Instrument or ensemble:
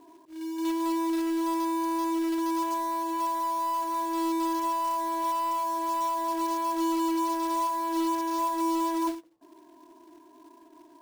baroque tenor recorder